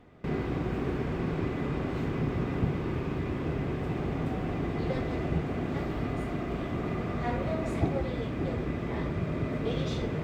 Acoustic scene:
subway